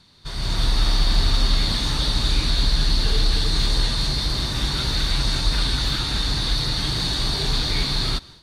Dusk with crickets
Recorded from my balcony at dusk. I live in front of a forest
insects, field-recording